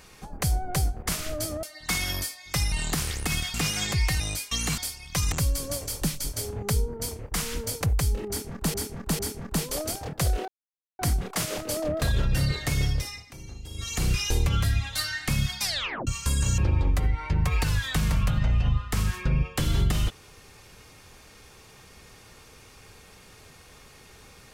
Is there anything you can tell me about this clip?
Yo Yo Yo, I made some nice hot Chicken Loop for ya'll on this chilly winter day. And I'm servin' it up at 92 BPM. So kick on back and enjoy.